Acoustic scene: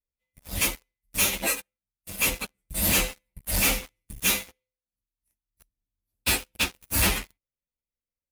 kitchen